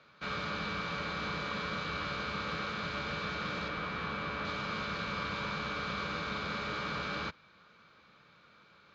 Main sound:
pump